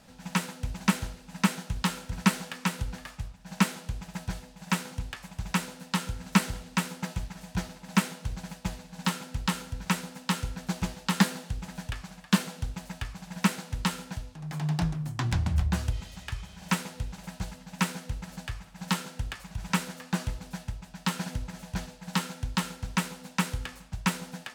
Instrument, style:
drum kit, latin